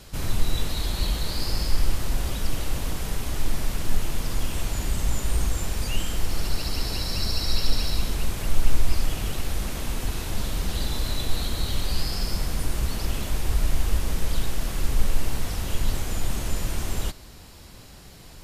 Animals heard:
Black-throated Blue Warbler, Blackburnian Warbler, Great Crested Flycatcher, Pine Warbler, Red-eyed Vireo